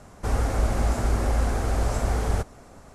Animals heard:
Wood Duck